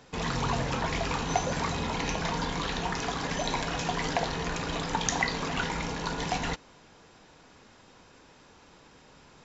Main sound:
pump